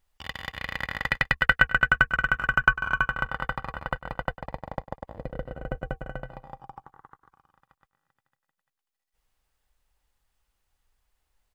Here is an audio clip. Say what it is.
Electro stone 1
sounddesign, Noise, Futuristic-Machines, sound, Stone, strange, Mechanical, effect, Electronic, Spacecraft, design, freaky, loop, sfx, lo-fi, sci-fi, digital, abstract, peb, sound-design, Alien, fx, UFO, Futuristic, soundeffect, future, weird, electric, Space